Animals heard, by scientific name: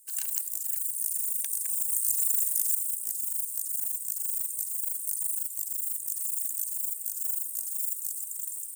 Stauroderus scalaris